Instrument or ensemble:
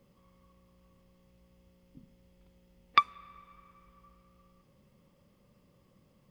electric guitar